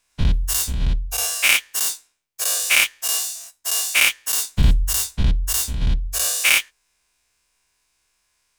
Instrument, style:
drum kit, funk